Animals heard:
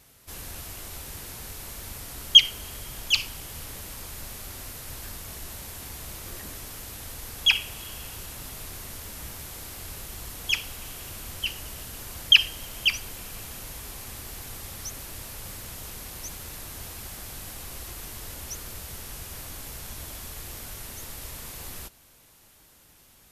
Rock Wren, White-crowned Sparrow, unidentified bird